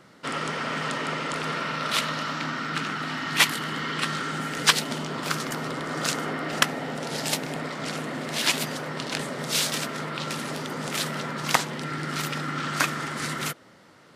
The sound of me somewhat casually walking on some gravel while wearing sandals.
Recorded in Winter Park, Colorado, United States of America, on Wednesday, July 17, 2013 by Austin Jackson on an iPod 5th generation using "Voice Memos."
An isolated sample of the bus in the background is at the beginning of the sound.